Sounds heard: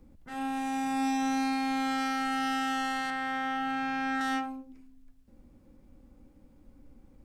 bowed string instrument, musical instrument, music